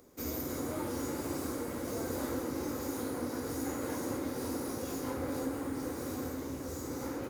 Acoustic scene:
subway